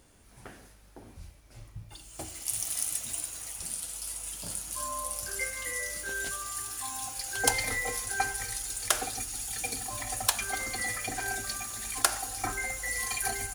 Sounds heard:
footsteps, light switch, phone ringing, running water